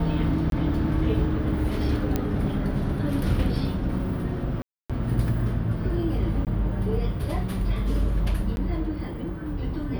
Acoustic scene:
bus